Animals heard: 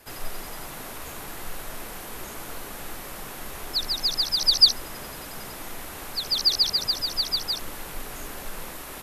Dark-eyed Junco, unidentified bird